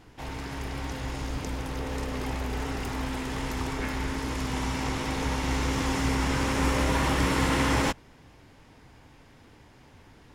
Sound of a tractor passing. Sound recorded with a ZOOM H4N Pro and a Rycote Mini Wind Screen.
Son de passage d’un tracteur. Son enregistré avec un ZOOM H4N Pro et une bonnette Rycote Mini Wind Screen.
machinery, agriculture, switzerland